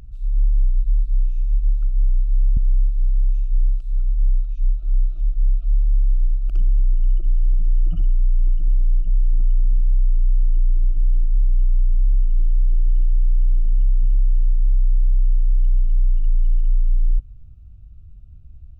Recording ship main Engine is tricky,because the machine hall is filled by noise from a lot of diesel Engines e.g. Electric Power Whatever ou try, you cannot record to get same effects as you hear waking around on a big ship. I placed the microphone Close to thhe combustion tube system. The 38,000 HP Engine belongs to 200 meters long M/S Petunia.